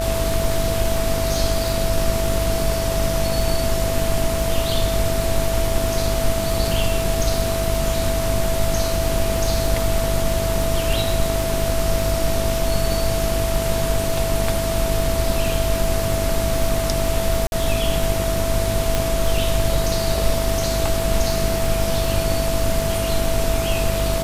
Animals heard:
Black-throated Green Warbler, Least Flycatcher, Red-eyed Vireo